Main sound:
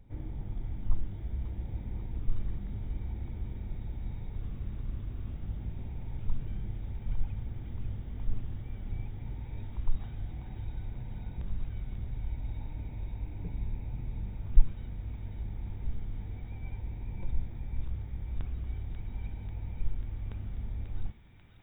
mosquito